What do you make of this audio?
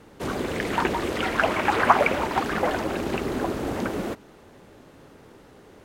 bay of fundy 03
Quiet waves lapping again some rocks on the Nova Scotia Side of the Bay of Fundy. Any static type of noises are coming from the water moving through the seaweed near the microphones. Recorded with AT4021 mics into a modified Marantz PMD 661.